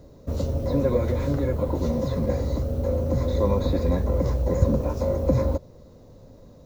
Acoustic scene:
car